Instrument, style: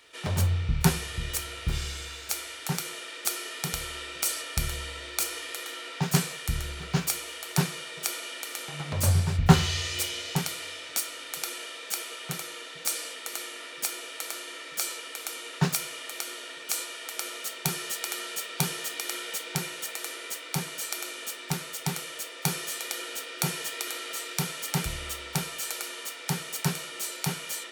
drum kit, jazz